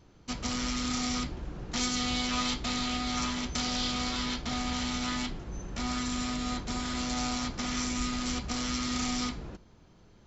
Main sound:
slide rail